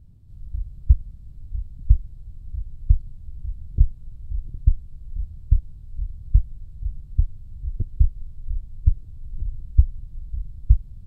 A short section of a near 17 minute recording of my heart at rest. I can upload the long version at request.